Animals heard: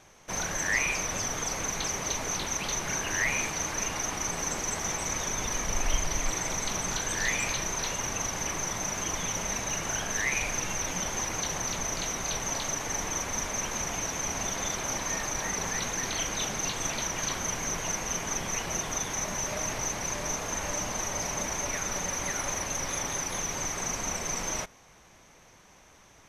Slate-colored Boubou